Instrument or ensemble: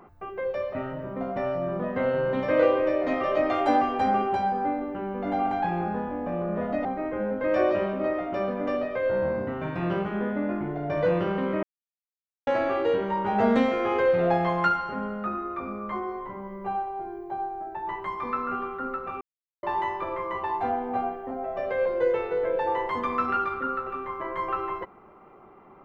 solo piano